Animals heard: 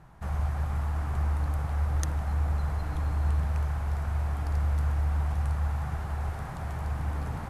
Song Sparrow